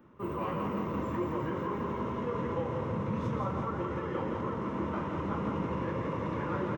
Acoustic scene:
subway